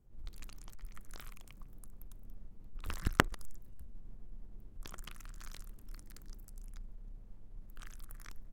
Schmatzschmatz dry
The sound of noodles (with sauce) touched by a spoon. Recorded with two RHODE NT 5 directly into a Presonus Firepod.
noise, larva, unprocessed, disgusting, schmatz, noodles